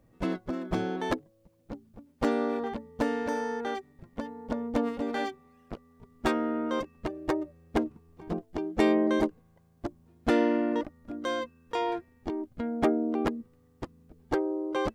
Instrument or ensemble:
acoustic guitar